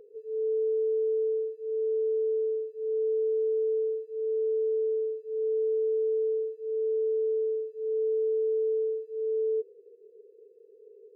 Generate a sound then choose
Waveform: sinusoid
Frequency of the sound: 440Hz
Amplitude: 1
Time of the sound: 10 second
Click effect
Effect: phaser
Phase: 2; Frequency: 0,4; Depth: 100
Decrease the gain: -18 dB